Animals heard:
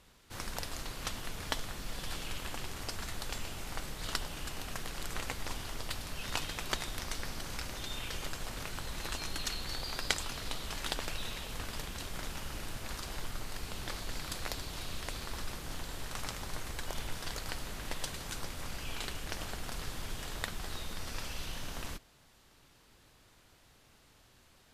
Black-throated Blue Warbler, Blackburnian Warbler, Red-eyed Vireo, Yellow-rumped Warbler